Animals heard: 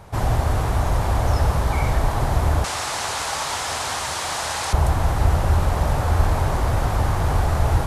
Gray Catbird